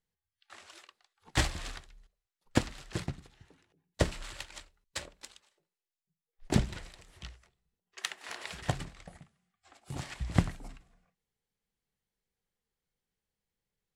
Foley sound of "angry packing," throwing objects into a box roughly. No breaking noises or anything over the top. Also suitable for someone rummaging through a clutter of objects or ransacking someone's home. Recorded inside a treated room with a Shure SM58.
pack, ransack, rummage, rustle, unpack